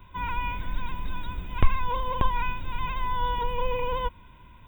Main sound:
mosquito